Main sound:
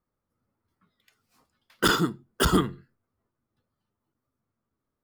cough